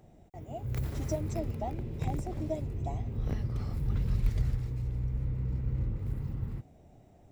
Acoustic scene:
car